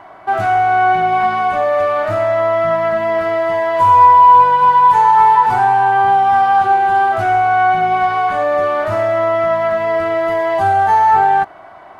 Genre: Fantasy
One of my old composition